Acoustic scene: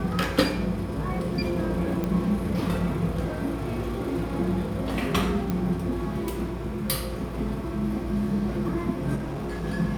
cafe